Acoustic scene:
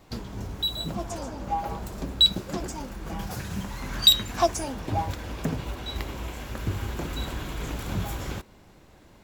bus